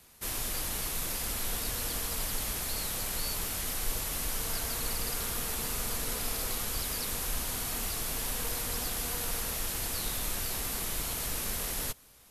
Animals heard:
Eurasian Skylark, Hawaii Amakihi